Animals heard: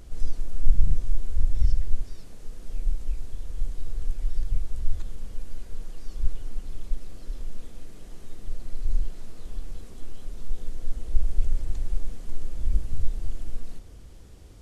Eurasian Skylark, Hawaii Amakihi